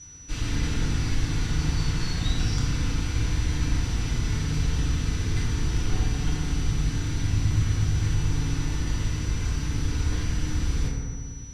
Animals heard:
Black-throated Green Warbler